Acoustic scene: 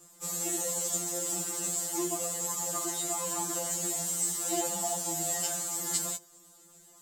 restaurant